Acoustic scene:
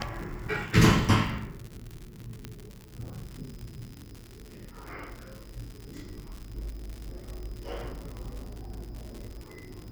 elevator